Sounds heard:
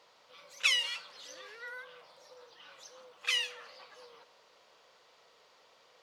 bird, wild animals, animal